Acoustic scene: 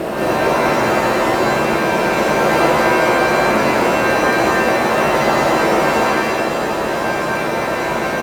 crowded indoor